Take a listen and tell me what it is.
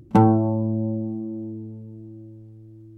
Oud sample originally from Hammondman. Slightly reduced in amplitude to permit DSP experiments that require more headroom.
string, A2, Oud, sample, short